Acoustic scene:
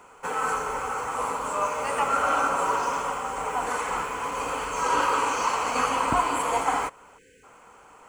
subway station